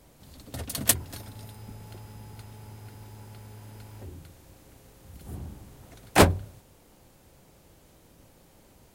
car start ignition
car being turned on, key, gear and acceleration
motor, vehicle